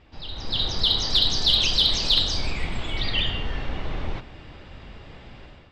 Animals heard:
Black-and-white Warbler, Ovenbird, Red-eyed Vireo